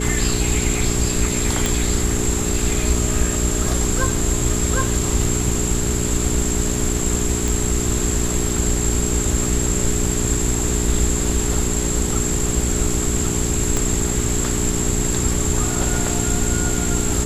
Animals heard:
Cabanis's Wren, Long-tailed Manakin